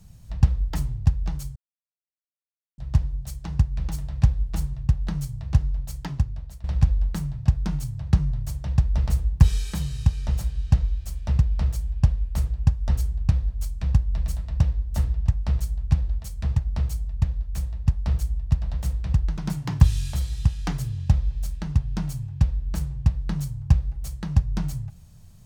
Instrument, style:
drum kit, jazz